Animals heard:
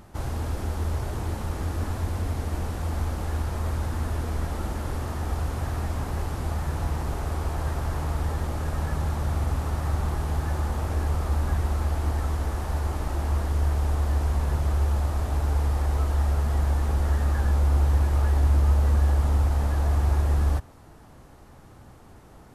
Canada Goose